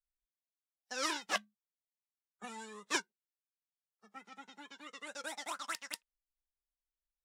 I recorded my favorite odd groan toy. These are the quick random slides, some parts have the slap of the whistle hitting the end of the tube. Recorded with my Sennheiser 416 on a Tascam DR-680.